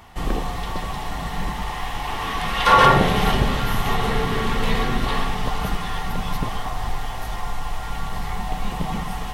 GGB inner safety rail SAE T02
Contact mic recording of the Golden Gate Bridge in San Francisco, CA, USA at the southeast approach; mic held on a traffic-side pedestrian safety rail (Take 02). Recorded December 18, 2008 using a Sony PCM-D50 recorder with hand-held Fishman V100 piezo pickup and violin bridge.
sample, contact, bridge, cable, wikiGong, sony-pcm-d50, field-recording, contact-microphone, Fishman, V100, Golden-Gate-Bridge, piezo